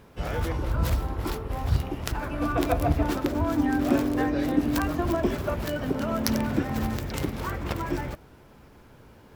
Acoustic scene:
residential area